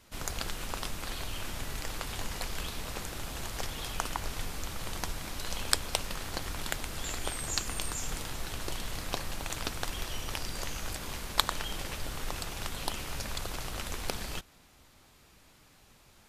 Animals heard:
Black-throated Green Warbler, Blackburnian Warbler, Red-eyed Vireo